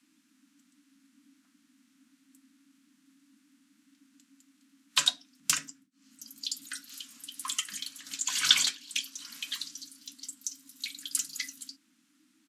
Pooping and Pissing
Going to the toilet.
and in the included documentation (e.g. video text description with clickable links, website of video games, etc.).
annoying, disgusting, eww, excrement, excrementing, filth, filthy, piss, poop, pooping, shit, shits, shitting, stink, stinking, toilet, urine